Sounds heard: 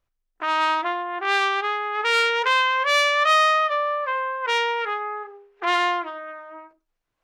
trumpet, brass instrument, musical instrument, music